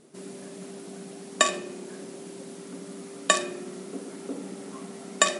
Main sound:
drip